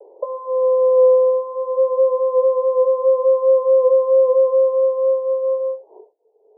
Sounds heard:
wind instrument and woodwind instrument, musical instrument, music